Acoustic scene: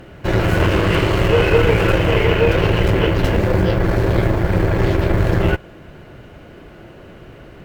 bus